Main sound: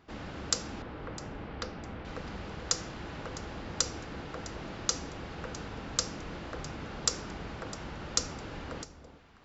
valve